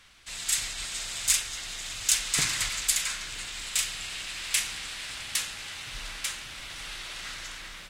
this is a slow pull of the scrim across the stage
This is a recording of a person running across the stage pulling a scrim that was hung on a track so we could divide the stage. The sound was so distinctive that I decided to record it in case i wanted to use it for transitions and blackouts.
This is part of a pack of recordings I did for a sound design at LSU in 2005.
curtain, metal, pull, scrim, track